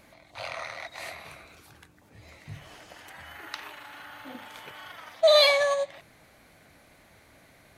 02 Furreal Friends Cat
This is a recording of a Furreal Friends toy cat snoring. It was recorded at home using a Studio Projects C1.
cat, furreal-friends, toy